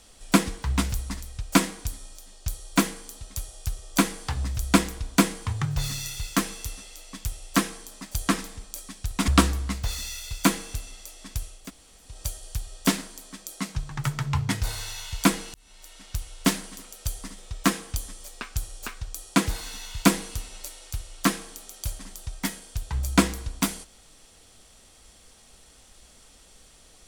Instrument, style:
drum kit, funk